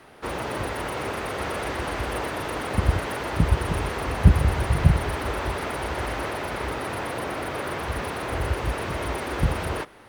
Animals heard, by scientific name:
Tettigonia viridissima